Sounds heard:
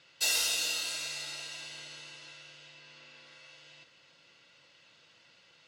crash cymbal, cymbal, percussion, musical instrument, music